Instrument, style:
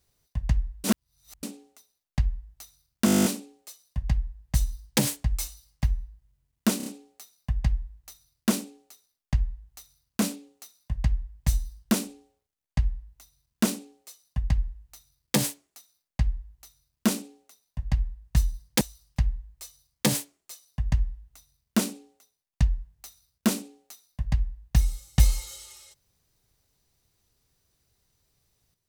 drum kit, hiphop